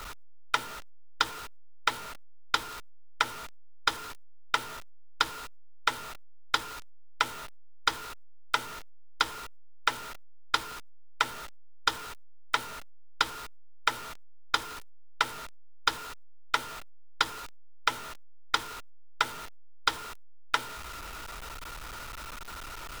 Wittner 90 BPM
Wooden Wittner metronome at 90 BPM, approx 1 minute duration.
90-bpm, tick-tock